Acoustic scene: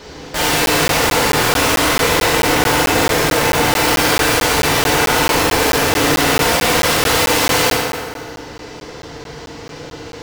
street